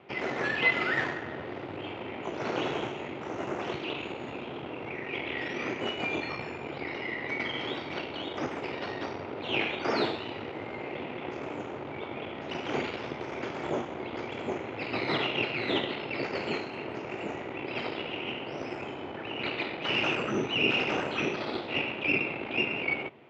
birds unprocessed
Complete backyard recording of a blackbird, unprocessed.
ambient, backyard, bird, birds, blackbird, field-recording